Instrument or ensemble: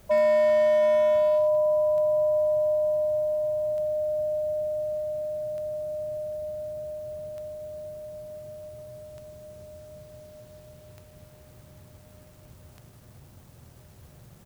tubular bells